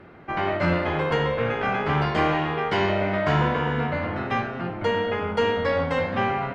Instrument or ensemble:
solo piano